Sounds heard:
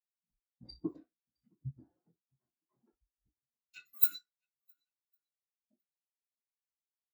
door open close, footsteps, keychain